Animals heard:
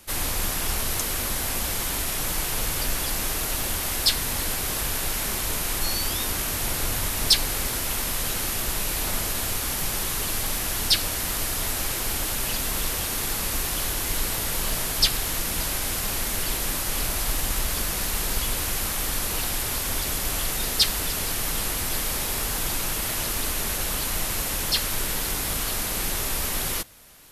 Hawaii Amakihi, House Finch, Japanese Bush Warbler